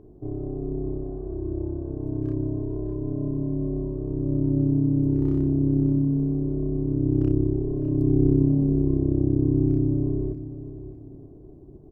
a bass drone wich I made with serum and a bunch of effects